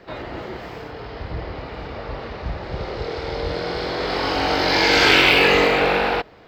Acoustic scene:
street